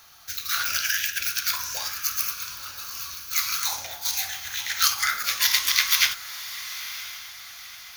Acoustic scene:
restroom